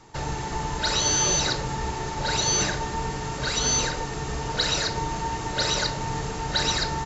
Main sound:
slide rail